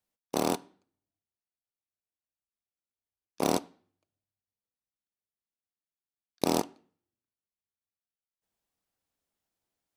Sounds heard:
tools